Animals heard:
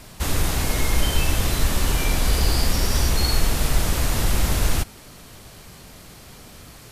Black-throated Green Warbler, Hermit Thrush